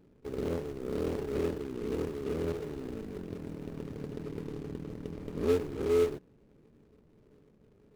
07.05.2011: about 11.30. in the city park between Filaretow, Pamiatkowa, Dabrowki and Langiewicza streets. in the front of the Zmartwychwstania church.noise produced by the mower.